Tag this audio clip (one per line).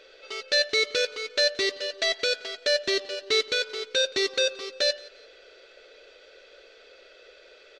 140-bpm
bass
bassline
beat
distorted
distortion
drum
drumloop
flange
hard
melody
pad
phase
progression
sequence
strings
synth
techno
trance